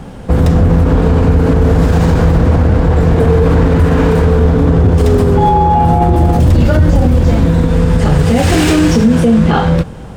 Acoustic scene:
bus